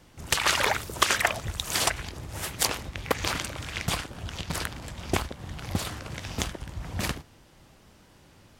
Footsteps Walking Boot Mud to Puddle to Gravel
A selection of short walking boot sounds. Recorded with a Sennheiser MKH416 Shotgun microphone.
footsteps, squelch, mud, foley, wet, puddle, walking, boots, outdoors, sfx, walkingboots